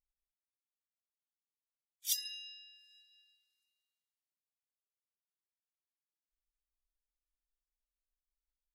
Mono recording of a student drawing a small knife or dagger. The classic shwing! SFX.
Recorded and performed by students of the Animation and Video Games career from the National School of Arts of Uruguay, generation 2021, during the Sound Design Workshop.
Oktava MK-12 with HC and LC Capsules
Zoom H4n
blade, sheath, knife, metal, shing, sword, draw, scrape, shwing, unsheath, medieval, dagger, ring, scabbard